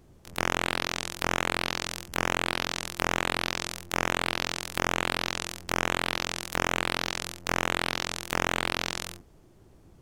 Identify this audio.
These clips are buzzing type audio noise.
Various rhythmic attributes are used to make them unique and original.
Square and Triangle filters were used to create all of the Buzz!
Get a BUZZ!
Artificial, Buzz, Buzzing, Factory, Industrial, Machine, Machinery, Noise